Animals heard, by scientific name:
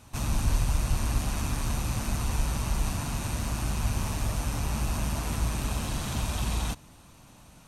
Neotibicen superbus